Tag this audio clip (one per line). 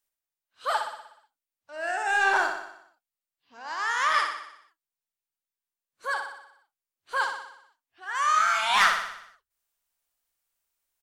acting
actor
anime
attack
battle
combat
conversation
female
fight
fighter
fighting
girl
military
soldier
voice
voice-acting
war